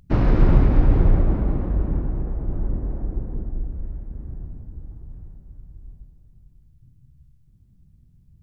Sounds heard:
thunder, explosion, thunderstorm